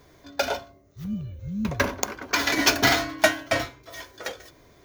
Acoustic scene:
kitchen